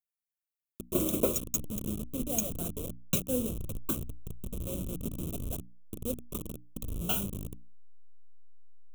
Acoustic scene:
restaurant